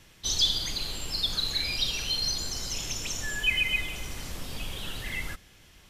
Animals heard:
Ovenbird, Red-eyed Vireo, Swainson's Thrush, Winter Wren, Wood Thrush